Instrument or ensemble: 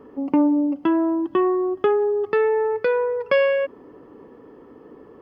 electric guitar